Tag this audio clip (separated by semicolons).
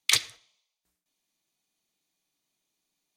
button; click; game; mouse; press; switch